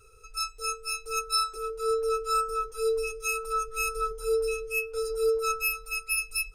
Laargo crecendo
ring, clang, clink, tinkle, violin